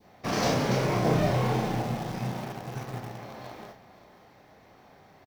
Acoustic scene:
elevator